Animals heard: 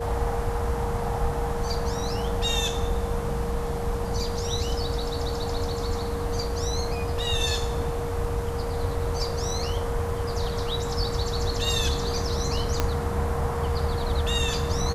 American Goldfinch, Blue Jay